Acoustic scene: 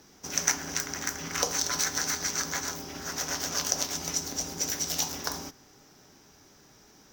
restroom